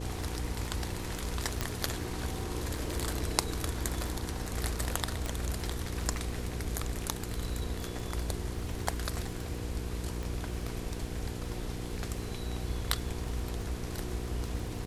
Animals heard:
Black-capped Chickadee